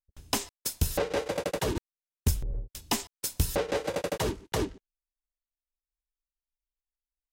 Drum Synth
Sample processing with drums and synths
Synth, Sampled, Loop, Drum